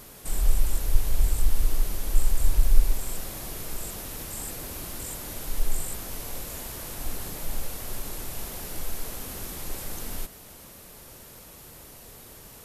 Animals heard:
White-crowned Sparrow